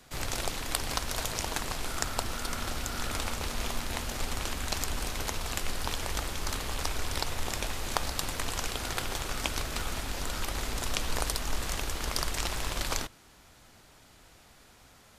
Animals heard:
American Crow